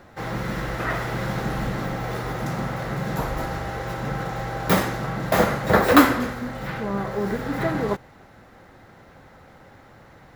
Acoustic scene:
crowded indoor